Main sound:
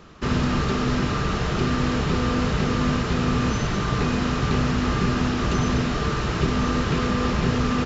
slide rail